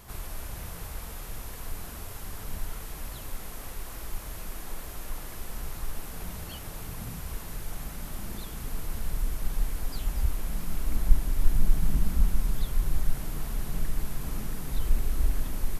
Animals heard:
Gray-crowned Rosy-Finch